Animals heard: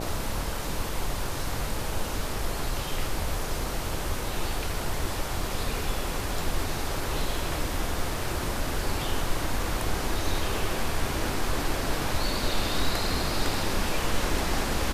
Eastern Wood pewee, Pine Warbler, Red-eyed Vireo